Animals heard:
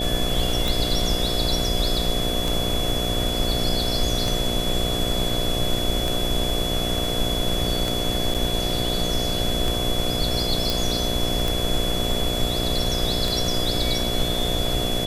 Common Yellowthroat, Hermit Thrush, Magnolia Warbler